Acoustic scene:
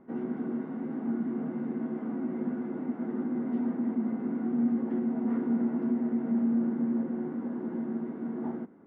subway